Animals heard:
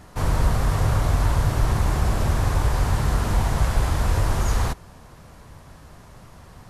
Eastern Kingbird